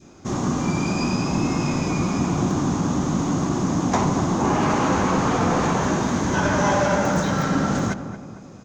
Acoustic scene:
subway